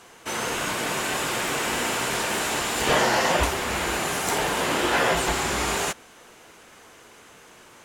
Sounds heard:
domestic sounds and home sounds